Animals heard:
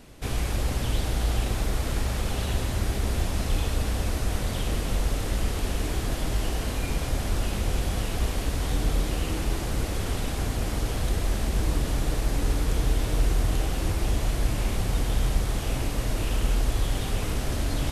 Red-eyed Vireo